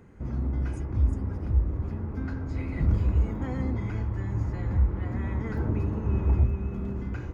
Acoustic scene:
car